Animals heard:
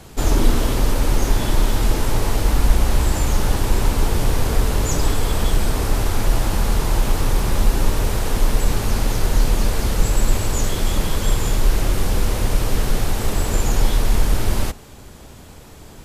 Black-capped Chickadee, Nashville Warbler